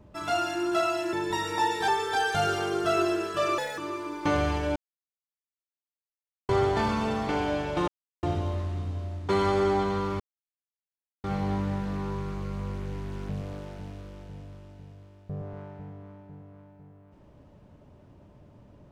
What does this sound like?
A little bit of cinematic music, fit for a movie of galactic proportions.
If you would like to use this in one of your projects, please send me a link to the final product. I would love to see how its being used.
This sound clip was created using virtual instruments included in Mixcraft 5.